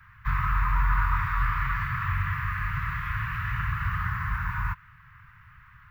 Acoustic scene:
street